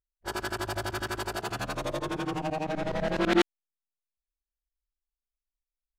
Transformer Transition
This sound is similar to the sound effects from the transformers movies.
Cool, From, HD, Movie, NIce, Robotic, Robots, Sound, Transformer, Transformers, Transitions